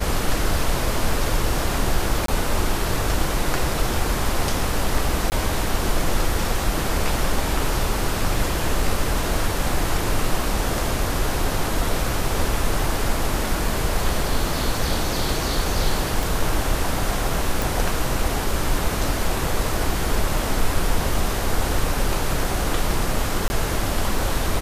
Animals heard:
Ovenbird